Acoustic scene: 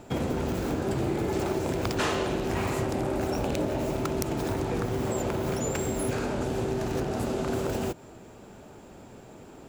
subway station